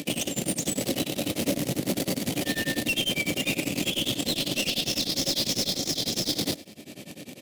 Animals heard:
Blackburnian Warbler, Hermit Thrush, Ovenbird, Red-eyed Vireo, Scarlet Tanager